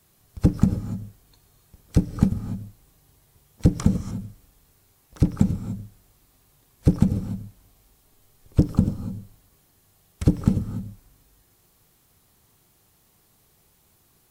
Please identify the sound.
Piano - Dead Key - Single Short
Playing single dead key on piano
dead, key, keyboard, keys, piano